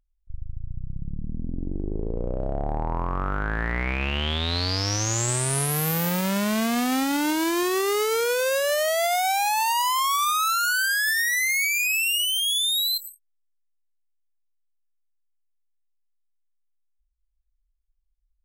Riser Pitched 01b
Riser made with Massive in Reaper. Eight bars long.
edm, synth, dance, percussion, trance